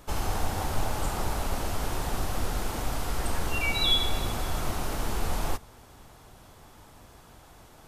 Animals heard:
Wood Thrush